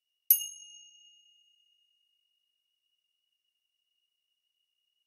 finger cymbals side01
This pack contains sound samples of finger cymbals. Included are hits and chokes when crashed together as well as when hit together from the edges. There are also some effects.
bell, chime, cymbal, ding, finger-cymbals, orchestral, percussion